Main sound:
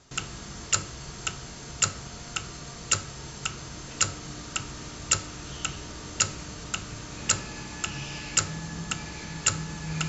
valve